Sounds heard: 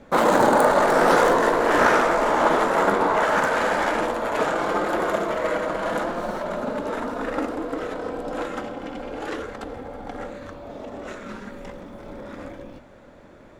skateboard, vehicle